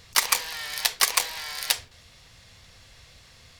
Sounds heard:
camera, mechanisms